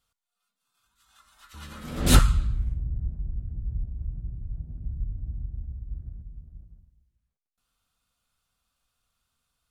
Trailer hit 2
Industrial Sounds M/S Recording --> The recorded audio is processed in logic by using different FX like (reverse/reverb/delay/all kinds of phasing stuff)
Enjoy!
woosh, design, fx, boom, film, effect, cinema, garage, sound, effects, hits